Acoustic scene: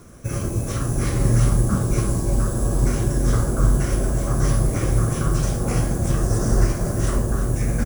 elevator